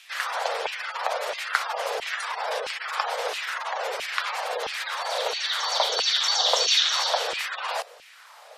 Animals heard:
Ovenbird